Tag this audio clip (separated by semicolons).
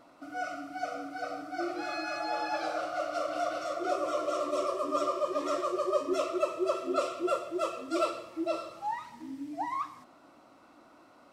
ape; asia; exotic; field-recording; gibbon; island; jungle; monkey; primates; rainforest; siamang; tropical; waterfall; zoo